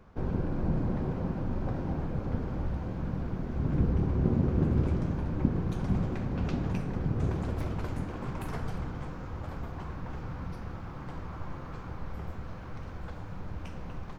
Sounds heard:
thunder, thunderstorm